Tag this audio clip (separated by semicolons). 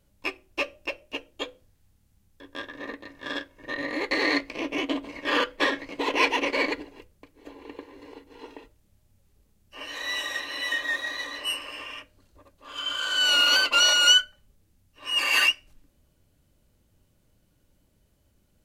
bow; strings; musical-instruments; violin